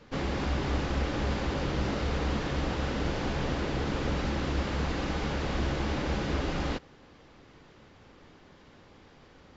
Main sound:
fan